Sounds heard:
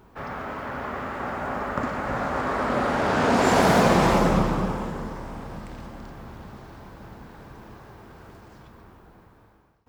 car passing by, car, motor vehicle (road), vehicle